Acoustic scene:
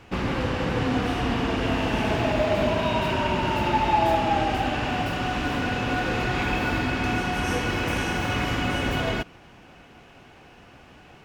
subway station